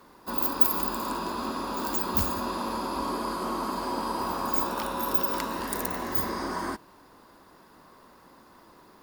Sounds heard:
keychain, vacuum cleaner